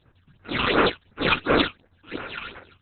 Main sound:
sniff